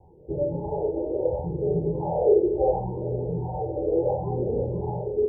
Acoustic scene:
restaurant